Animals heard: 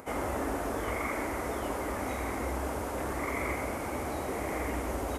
American Robin, unidentified bird